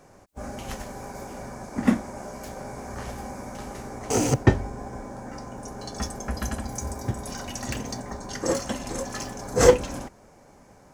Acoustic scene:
kitchen